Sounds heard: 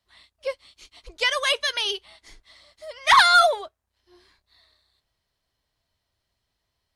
yell, shout, human voice